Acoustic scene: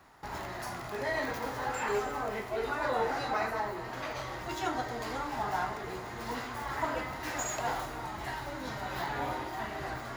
cafe